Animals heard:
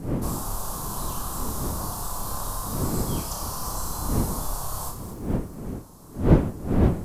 Black-throated Blue Warbler, Golden-crowned Kinglet, Red-eyed Vireo, Veery